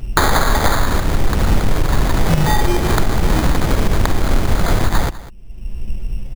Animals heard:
Black-capped Chickadee, Ovenbird, Wood Thrush